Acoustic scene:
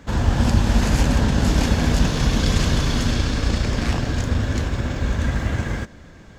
residential area